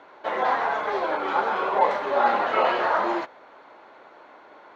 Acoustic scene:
crowded indoor